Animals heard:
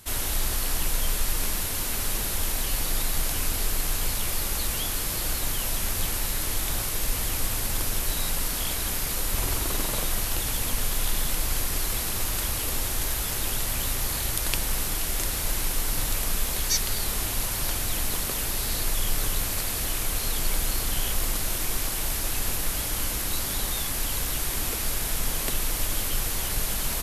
Eurasian Skylark, Hawaii Amakihi, House Finch